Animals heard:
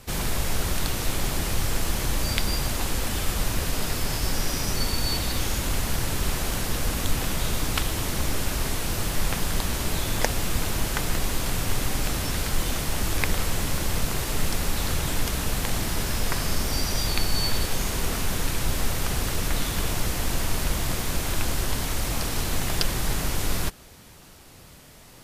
Black-throated Green Warbler, Blue-headed Vireo